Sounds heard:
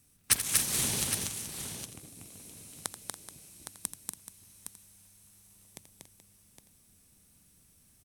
fire